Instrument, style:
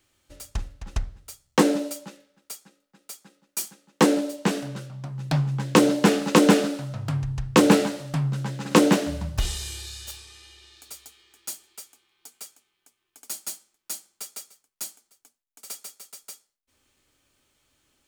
drum kit, hiphop